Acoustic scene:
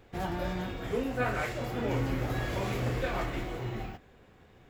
elevator